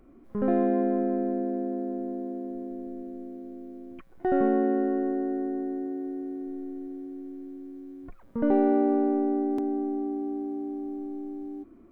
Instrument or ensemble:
electric guitar